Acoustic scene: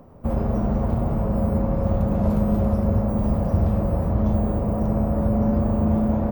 bus